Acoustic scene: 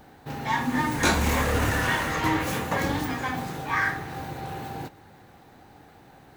elevator